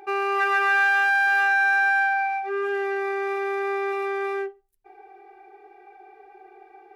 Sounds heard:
wind instrument and woodwind instrument, musical instrument, music